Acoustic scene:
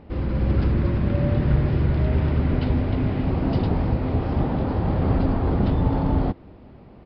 bus